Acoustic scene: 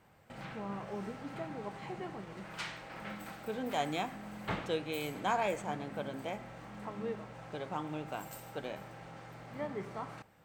cafe